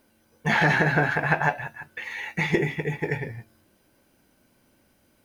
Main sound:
laughter